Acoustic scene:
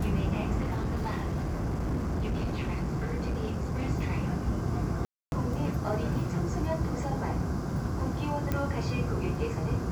subway